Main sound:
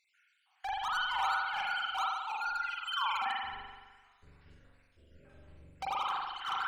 siren